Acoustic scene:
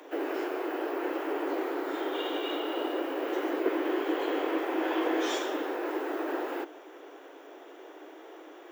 residential area